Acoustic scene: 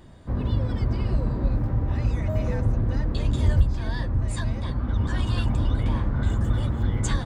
car